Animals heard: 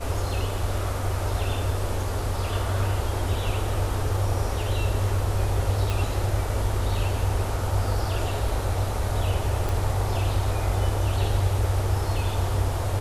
Red-eyed Vireo, Wood Thrush